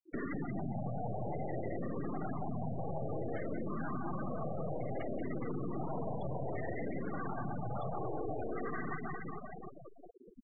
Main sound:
mosquito